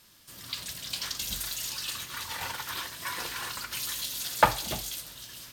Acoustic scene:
kitchen